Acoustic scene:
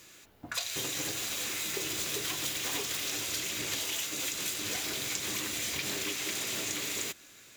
kitchen